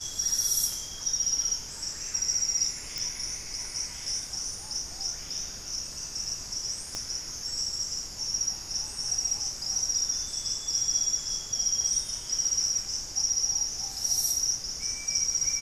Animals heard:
Amazonian Grosbeak, Buff-breasted Wren, Golden-crowned Spadebill, Plumbeous Antbird, Ringed Woodpecker, Ruddy Pigeon, Screaming Piha, Thrush-like Wren